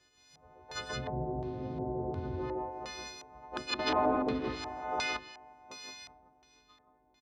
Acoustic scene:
kitchen